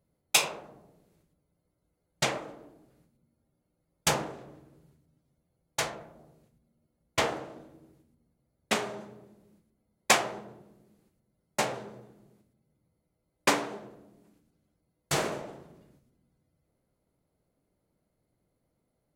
Hitting a metal vent with various objects in various places.
vent, impact, percussion, metal